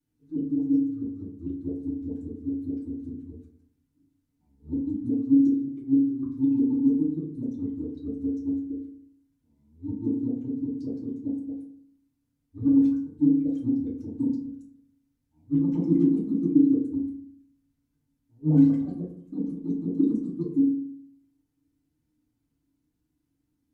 fish speaking to diver
Very big fish tries to present himself to human diver. No answer from human.
office, ships, jobs, mystery, home, fantasy